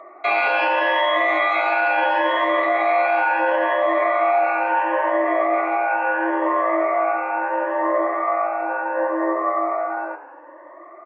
Clang Cinematic
metal, stereo, metallic, xy, steel, cinematic, clang, percussion